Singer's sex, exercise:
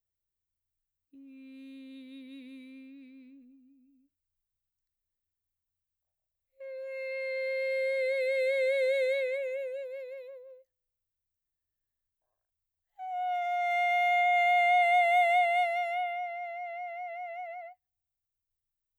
female, long tones